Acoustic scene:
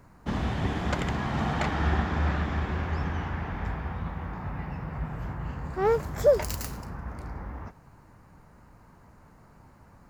street